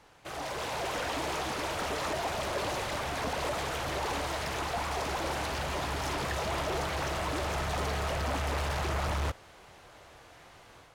Brook with village atmosphere
Countryside atmosphere. Brook and barking dogs. Motorcycle in a background. Recorded with Zoom H6 MS capsule.
brook, dogs, river, village